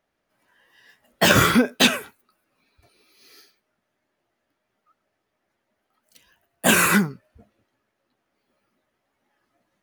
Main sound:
cough